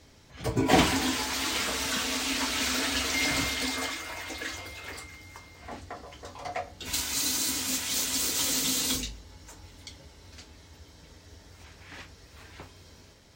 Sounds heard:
phone ringing, running water, toilet flushing